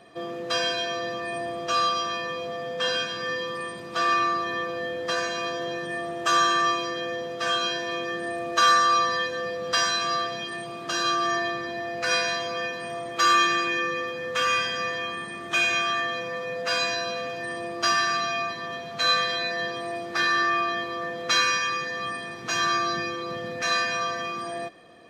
Mt Marry Bells
The recording was taken on the centennial anniversary of Mount Mary University in Milwaukee, Wisconsin using an iPhone. The bell, in Notre Dame Hall, rang 100 times, once for every year (Duh, lol)
bells, bell-tower, field-recording, sfx, sound-effects